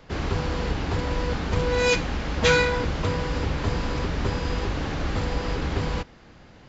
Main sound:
slide rail